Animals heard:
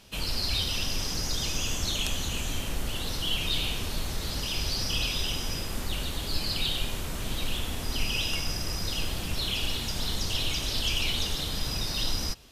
Black-and-white Warbler, Dark-eyed Junco, Ovenbird, Red-eyed Vireo